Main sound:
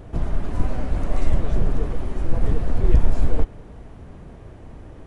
speech